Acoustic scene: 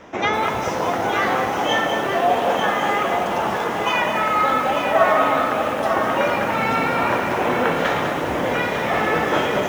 crowded indoor